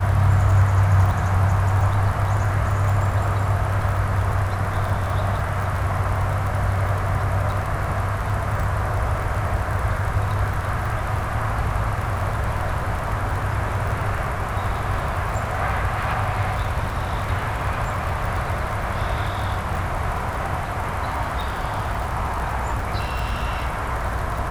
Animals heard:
Red-winged Blackbird